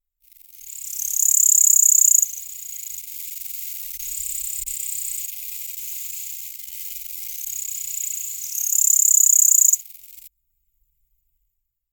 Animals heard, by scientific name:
Pholidoptera littoralis